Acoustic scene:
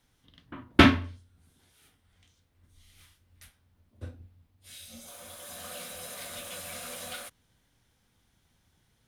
restroom